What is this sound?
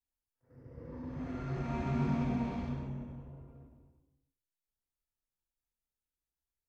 Once more, a plastic soda straw in a 32-oz. plastic soft drink cup being scraped up and down in the lid. I made several different recordings of me manipulating the straw for these monster sounds to get variety, so it won't sound like the same clip over and over. The lower sounds are pulling the straw out and the higher sounds are pushing the straw in. Recorded with a Logitech USB mic and run through Audacity with gverb and pitch changes. Some of the tracks (there are about 4 or 5) are also reversed.
horror, howl, monster, roar, scream